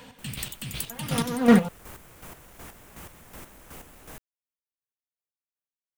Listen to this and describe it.
special fx audio